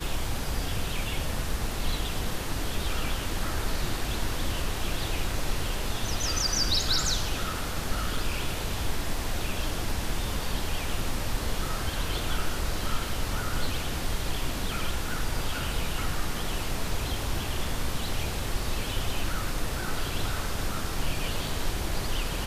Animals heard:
American Crow, Chestnut-sided Warbler, Red-eyed Vireo